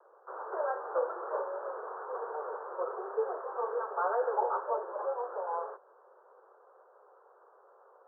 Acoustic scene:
bus